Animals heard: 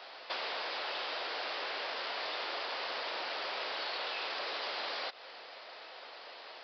Blue-headed Vireo